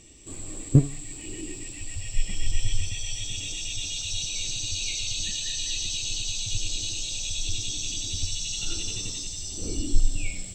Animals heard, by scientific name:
Neotibicen tibicen